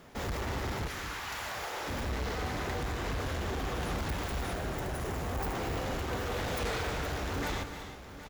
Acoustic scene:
subway station